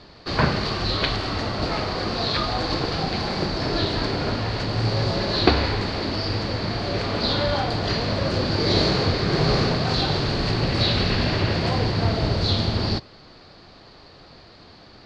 Bcnt through adrea doria
Recording made on saturday evening, through Andrea Doria Street to the market square. Marantz PDM-660 recorder, Audio Technica BP4029(AT835ST) mic.